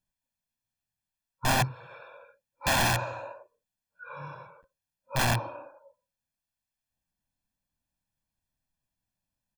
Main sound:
sigh